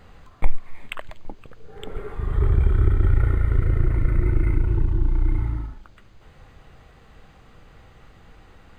Beast squelch, than snarl.